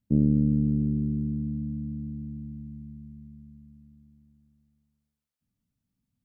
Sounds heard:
bass guitar, guitar, plucked string instrument, musical instrument, music